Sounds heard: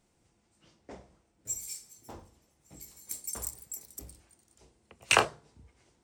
footsteps, keychain